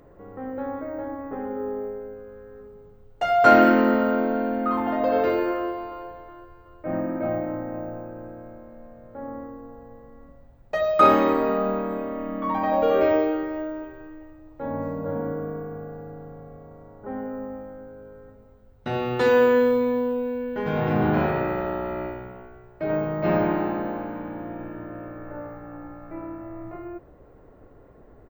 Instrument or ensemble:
solo piano